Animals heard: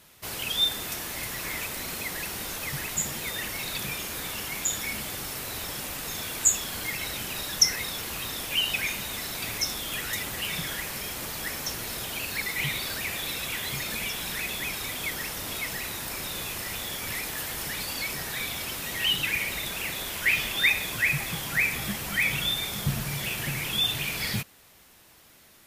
Slate-colored Boubou, Variable Sunbird, White-browed Robin-Chat